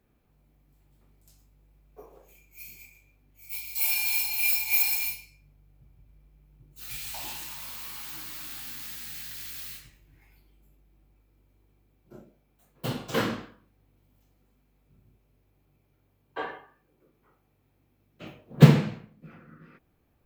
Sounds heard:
cutlery dishes, microwave, running water